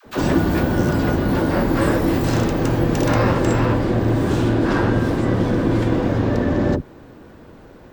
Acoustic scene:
bus